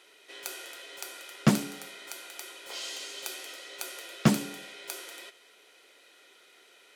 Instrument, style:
drum kit, jazz